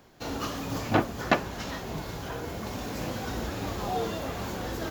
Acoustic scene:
restaurant